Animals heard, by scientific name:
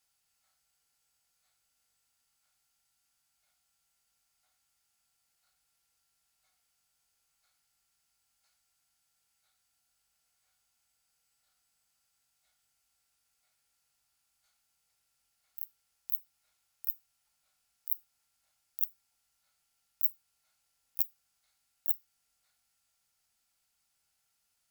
Phaneroptera nana